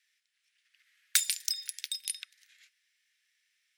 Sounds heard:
shatter, crushing, glass